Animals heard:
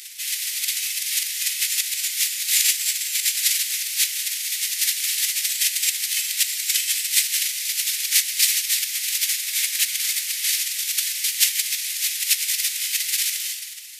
Golden-crowned Kinglet, Red-breasted Nuthatch